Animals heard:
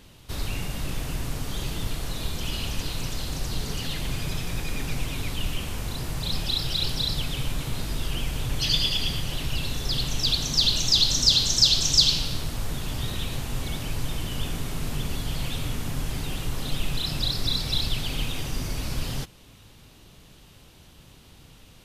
American Robin, Chestnut-sided Warbler, Mourning Warbler, Ovenbird, Red-eyed Vireo